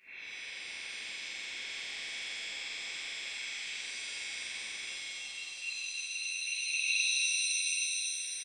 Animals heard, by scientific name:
Isophya rectipennis